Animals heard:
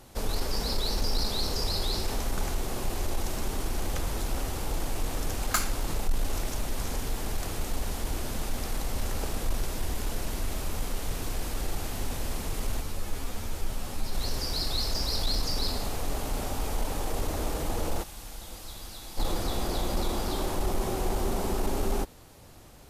Common Yellowthroat, Ovenbird